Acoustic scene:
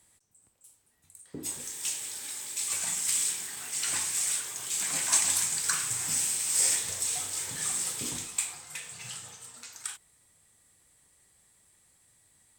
restroom